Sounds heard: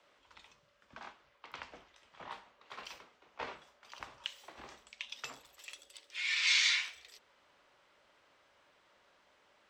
footsteps, keychain